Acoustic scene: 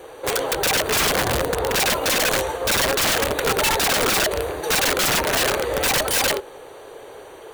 crowded indoor